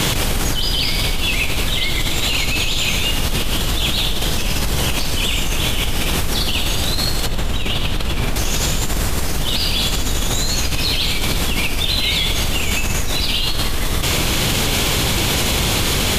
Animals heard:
American Crow, American Robin, Black-capped Chickadee, Black-throated Green Warbler, Red-eyed Vireo